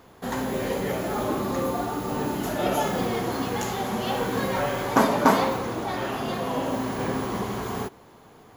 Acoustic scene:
cafe